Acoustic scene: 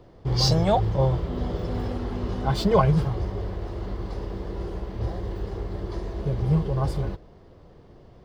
car